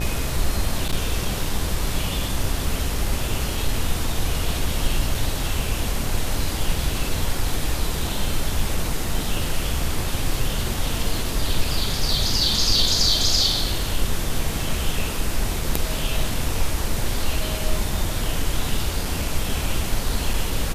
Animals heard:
Ovenbird, Red-eyed Vireo